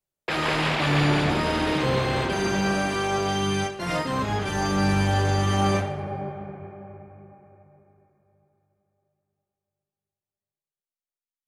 FX evil sting
An orchestral music sting with thunder, for the appearance of a villain or evil threat. Music composed and played on a Korg Krome. The thunder component is similar to the old classic BBC taped thunder effect. Mastered with Adobe Audition CS6.
evil, music-sting